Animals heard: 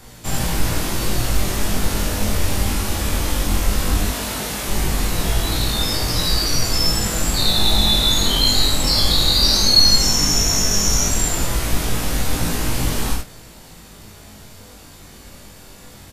Winter Wren